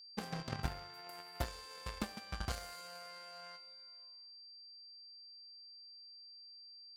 Happy Jingle, that indicates, something good happens, e.g. you won something or you found a useful item.